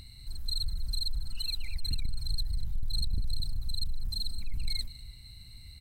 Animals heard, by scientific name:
Gryllus campestris